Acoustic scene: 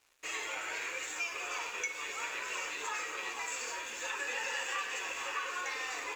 crowded indoor